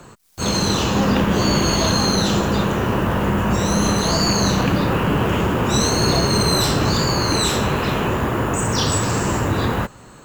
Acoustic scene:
park